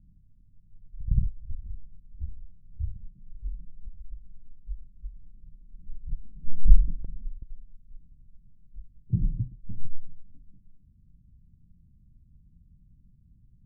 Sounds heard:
door open close, footsteps, window open close